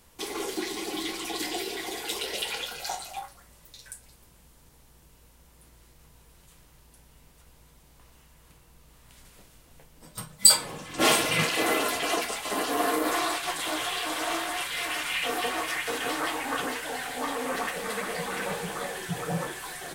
A full bathroom sequence, short wiz, flush, handwashing.